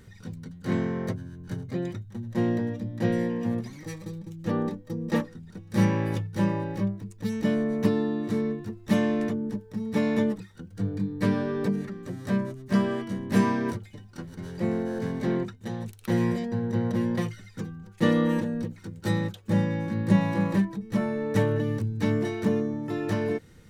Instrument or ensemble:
acoustic guitar